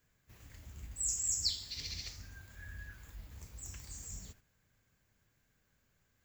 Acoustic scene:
park